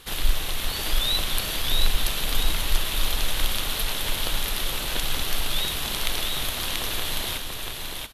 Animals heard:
Hawaii Amakihi